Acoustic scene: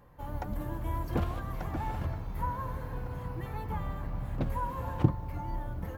car